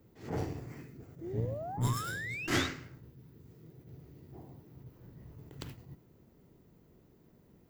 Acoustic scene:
elevator